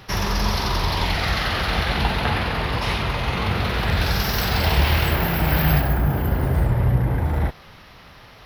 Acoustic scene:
street